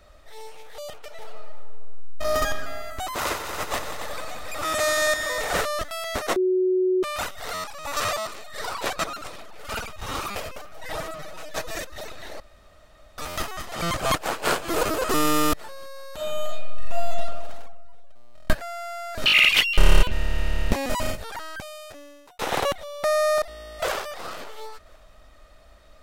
02 My cousin playing with our Mon0tendo walkie talkie
My cousin playing with a Nintendo-unit that sounds like a walkie-talkie.
silly, noise, glitch, useless, mangled, noise-dub, nifty